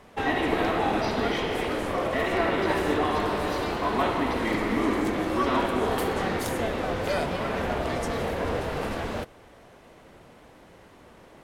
Ambience, London Waterloo Train Station
Just under 5 minutes of raw ambience taken at London Waterloo Train Station. You can hear various people walking past, a few statements from the transit announcements.
An example of how you might credit is by putting this in the description/credits:
The sound was recorded using a "H1 Zoom recorder" on 19th January 2017.